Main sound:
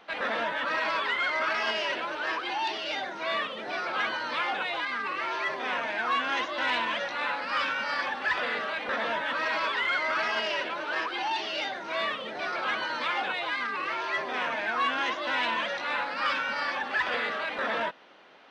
laughter